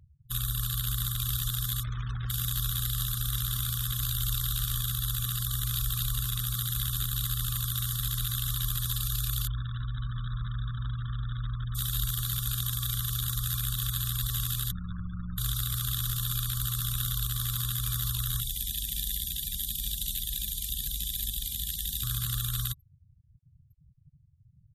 hard disk drive (Seagate, 1999)
Sounds of an old hard disk drive from 1999 (Seagate, Model ST314220A, 14,2 GB). You hear starting of the spinning noise and the heads rumbling when data is read and written. I started a short defragmenting to make the disk noisy.
Recorded with a Roland R-05
computer, defragmenting, disk, drive, hard, hdd, machine, motor, noise, rattle